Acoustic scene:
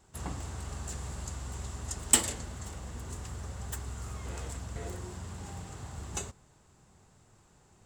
street